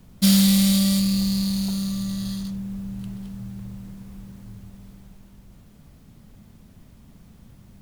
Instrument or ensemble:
mbira mavembe (gandanga)